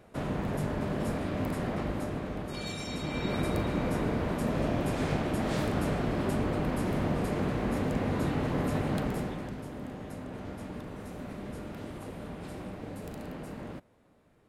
Shops at the Train Station
People buying in the shops in the train station
people, shopping, shop, station, store